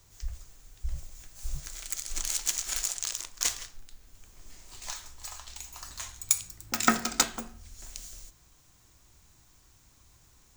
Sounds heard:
footsteps, keychain